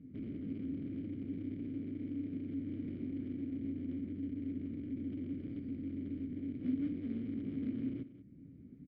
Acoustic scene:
bus